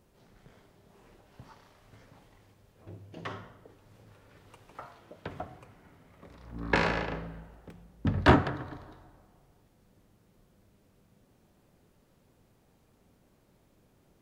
Abbey Walk 1
Up and down creaking stairs and struggling to open an old wooden door with large, carved keys. Lots of natural acoustics and creaks.
Noirlac-Abbey, footsteps